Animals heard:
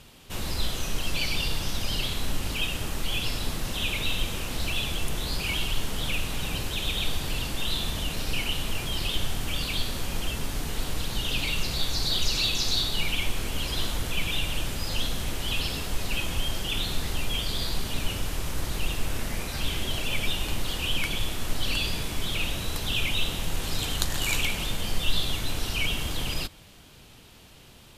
Eastern Wood pewee, Ovenbird, Red-eyed Vireo